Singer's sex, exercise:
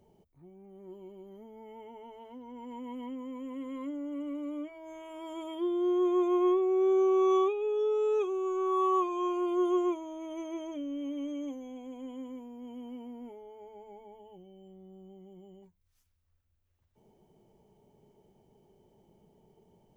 male, scales